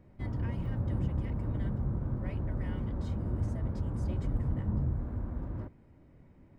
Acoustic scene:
car